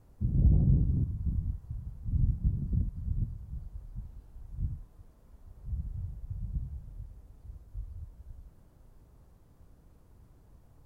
Gusts of Wind 1
Two gusts of wind, SM57